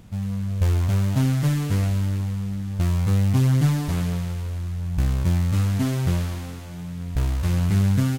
Part of the Beta loopset, a set of complementary synth loops. It is:
* In the key of G mixolydian, following the chord progression G7sus4 Fsus2.
110bpm, synth